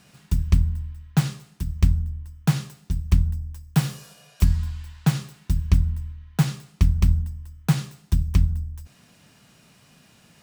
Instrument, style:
drum kit, rock